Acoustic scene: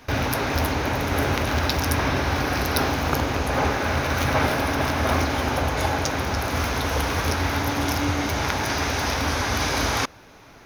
street